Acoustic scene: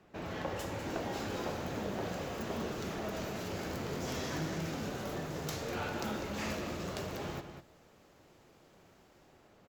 crowded indoor